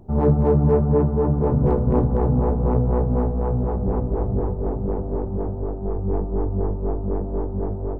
006 wobble melody
Here is a sub bass sample generated in SC
supercollider, wobble, low